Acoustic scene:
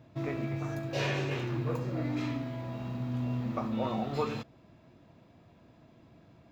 crowded indoor